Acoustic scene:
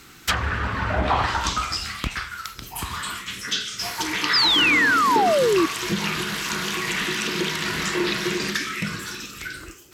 restroom